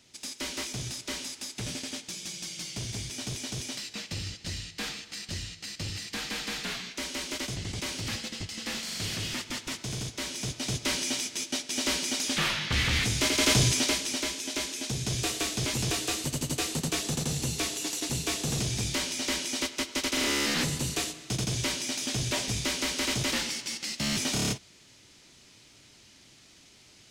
breaks feb28
Insane amen break programming with some decent reverb. Sorry, again not sure of the bpm, but it should say somewhere in the ID3 tag what it is.
fast, break, amen, beat, breakcore